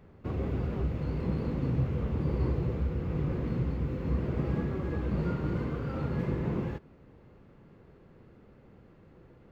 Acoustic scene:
subway